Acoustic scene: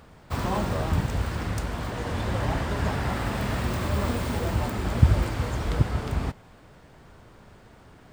street